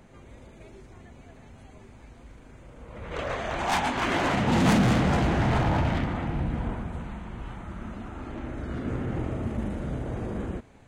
Gripen flypast5
Fly, Past